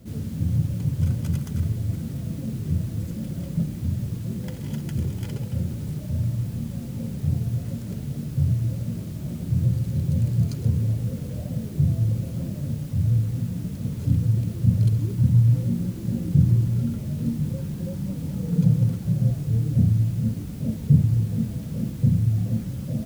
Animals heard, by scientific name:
Eumodicogryllus bordigalensis